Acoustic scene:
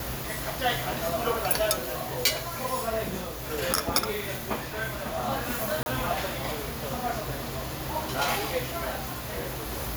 restaurant